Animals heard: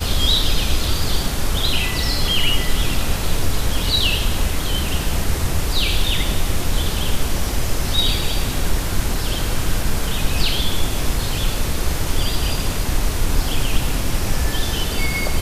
Hermit Thrush, Ovenbird, Red-eyed Vireo